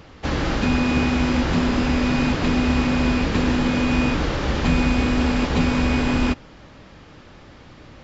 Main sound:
slide rail